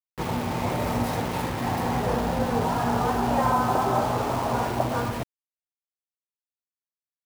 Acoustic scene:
cafe